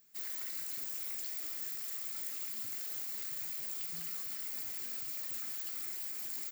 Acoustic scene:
restroom